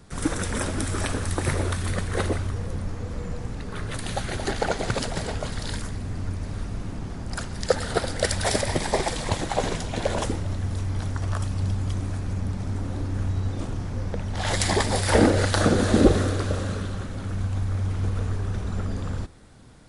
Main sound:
bird chirp